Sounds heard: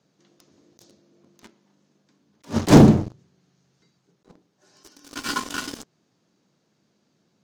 door open close, running water